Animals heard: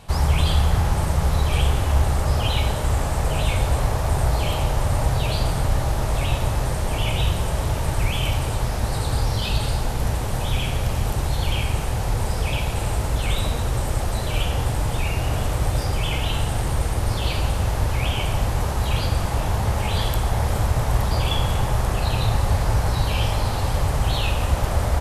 Common Yellowthroat, Red-eyed Vireo